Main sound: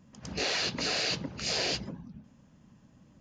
sniff